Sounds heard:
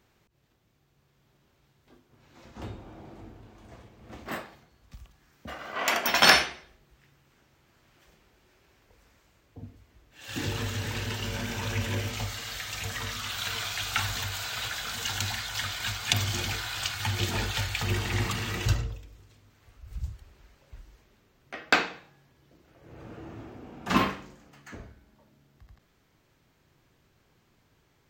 cutlery dishes, running water, wardrobe drawer open close